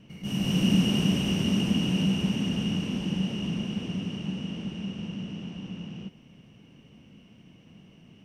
SteamPipe 4 Ambient Landscape C5
This sample is part of the "SteamPipe Multisample 4 Ambient Landscape"
sample pack. It is a multisample to import into your favourite samples.
An ambient pad sound, suitable for ambient soundsculptures. In the
sample pack there are 16 samples evenly spread across 5 octaves (C1
till C6). The note in the sample name (C, E or G#) does not indicate
the pitch of the sound but the key on my keyboard. The sound was
created with the SteamPipe V3 ensemble from the user library of Reaktor. After that normalising and fades were applied within Cubase SX & Wavelab.
reaktor, ambient, atmosphere, pad, multisample